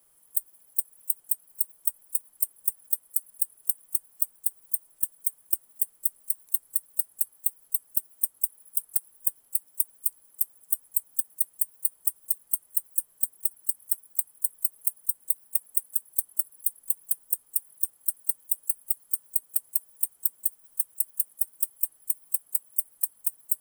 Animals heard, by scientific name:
Decticus albifrons